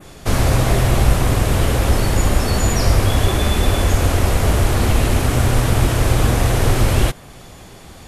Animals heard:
Song Sparrow